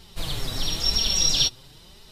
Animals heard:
Black-throated Green Warbler, Ovenbird